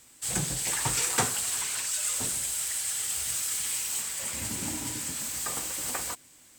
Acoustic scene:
kitchen